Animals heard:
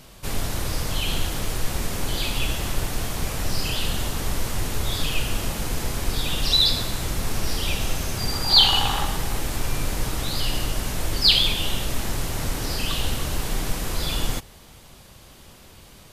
Black-throated Green Warbler, Blue-headed Vireo, Hairy Woodpecker, Red-eyed Vireo